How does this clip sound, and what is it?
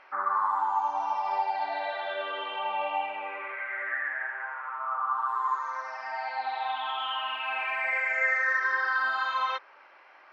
Synth tones 2
Playing my keyboard, sequential notes with Garageband effects. Used it for background for narration of a video about the universe.
calm, keyboard, slow